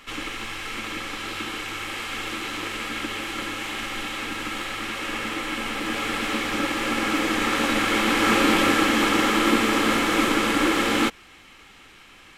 konvice vaření
Vaření vody v konvici.
Kitchen, boiling, boiling-water, kettle